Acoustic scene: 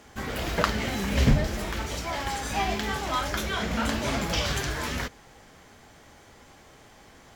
crowded indoor